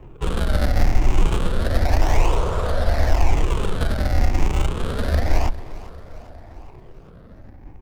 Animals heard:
American Crow